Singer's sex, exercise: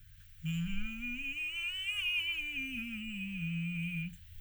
male, scales